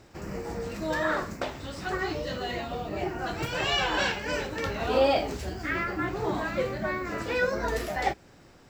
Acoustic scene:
crowded indoor